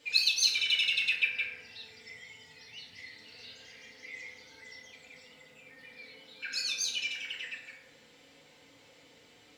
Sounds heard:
bird vocalization and bird call and bird song, bird, wild animals, animal